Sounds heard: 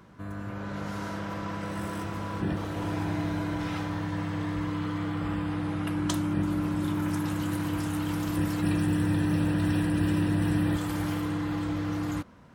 microwave, running water